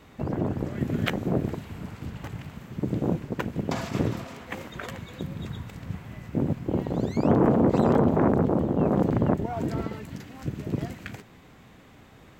Sound Walk - Dick Nichols Park
Sound walk for Kadenze course Introduction to Sound and Acoustic Sketching. This particular walk was recorded at Dick Nichols Park in South Austin, Texas. Highlights include basketball playing, cars driving, birds chirping, some walking sound, and kids playing.
car, park, walking, shouting, kids, playground, sound-walk, playing, chirping, birds, children, kadenze, basketball